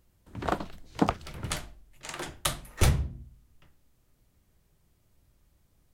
Small group of people leaving a room
A chair scrapes on the floor; three people walk to a door, then open it and close it again. Uses the following sound files:
footstep, feet, walk, leaving, room, footsteps, leave, scrape, close, door, chair, people, walking, steps, open